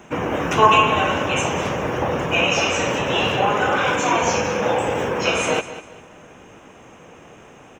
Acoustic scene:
subway station